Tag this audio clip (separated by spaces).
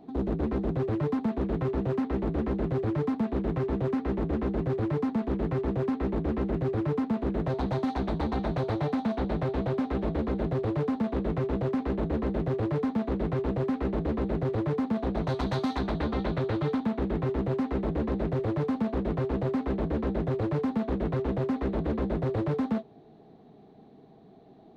125 ableton ableton-live acid BPM dance loop software-synthesizer soup synth synthesizer synthetic techno